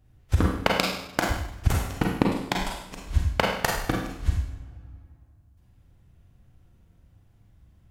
Fight Sequences 1
fx, punch, box, beat, hard